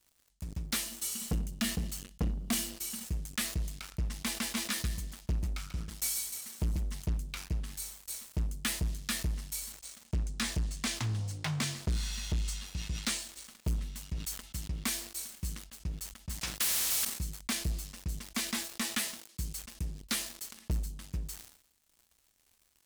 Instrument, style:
drum kit, rock